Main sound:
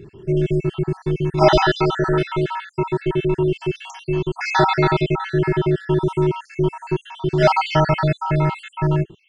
alarm